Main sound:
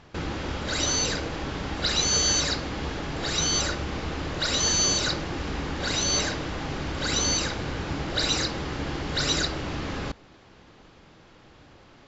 slide rail